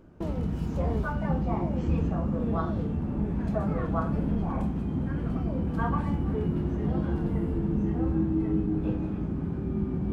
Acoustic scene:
subway